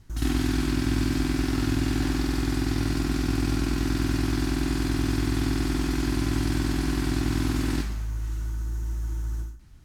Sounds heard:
tools